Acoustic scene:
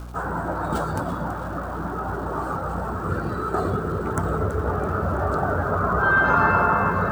elevator